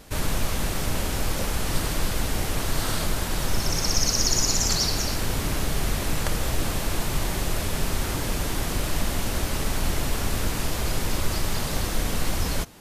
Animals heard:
Nashville Warbler, Northern Parula